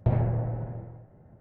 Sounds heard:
drum, percussion, musical instrument, music